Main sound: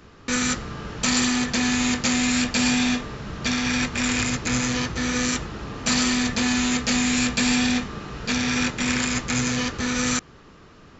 slide rail